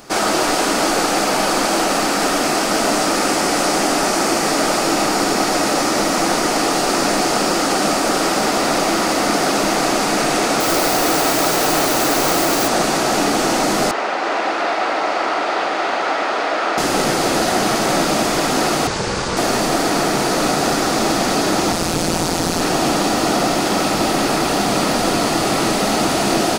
KETTLE BOIL L
Stereo Recording of A Kettle Boiling_L_Some Background noise
Kettle, boil, boilingwater